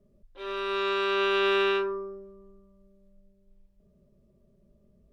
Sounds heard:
bowed string instrument, musical instrument, music